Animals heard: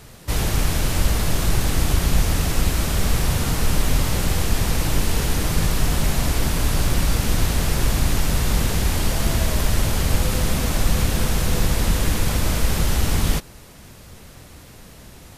Ovenbird